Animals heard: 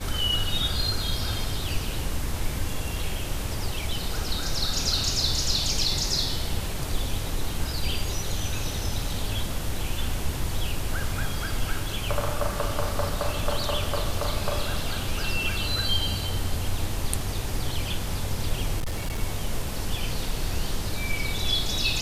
American Crow, Hermit Thrush, Ovenbird, Red-eyed Vireo, Yellow-bellied Sapsucker